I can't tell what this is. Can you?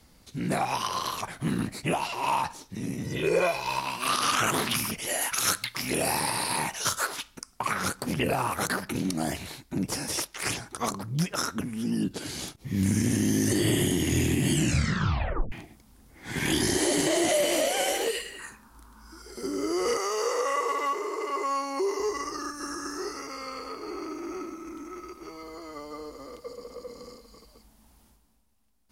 Sound effects of classic Zombie, homage to George A. Romero.